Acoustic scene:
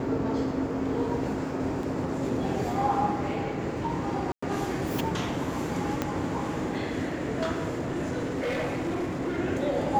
subway station